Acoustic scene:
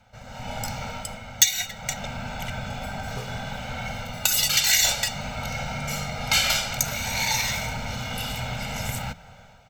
restaurant